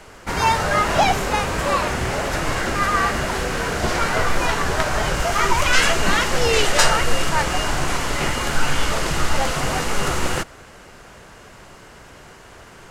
carousel, train, carriages, amusement park, holiday wine, walk, market, mall, Poland
Poland, amusement, carousel, carriages, holiday, mall, market, park, train, walk, wine